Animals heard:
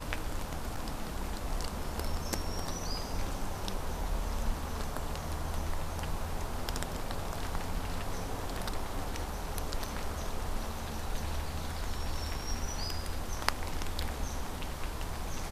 Black-throated Green Warbler, Red Squirrel